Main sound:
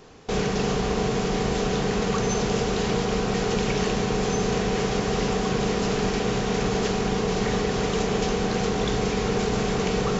pump